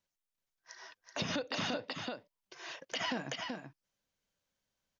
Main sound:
cough